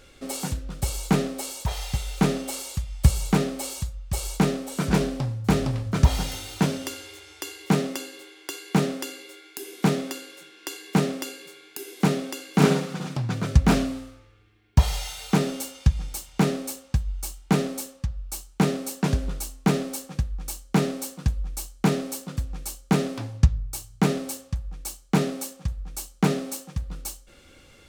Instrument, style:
drum kit, jazz